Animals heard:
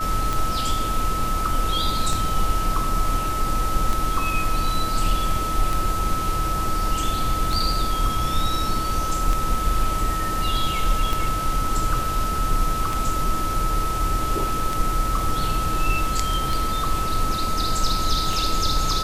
Black-throated Green Warbler, Eastern Wood pewee, Hermit Thrush, Ovenbird, Red-eyed Vireo